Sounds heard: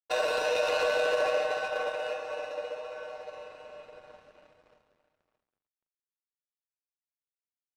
hi-hat, cymbal, percussion, musical instrument, music